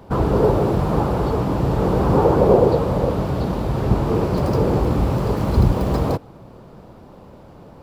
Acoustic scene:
park